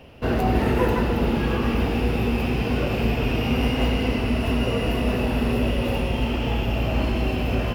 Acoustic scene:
subway station